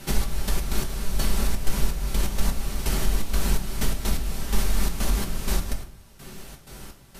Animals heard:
Winter Wren